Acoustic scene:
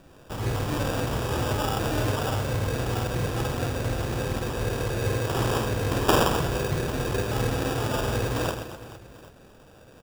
restaurant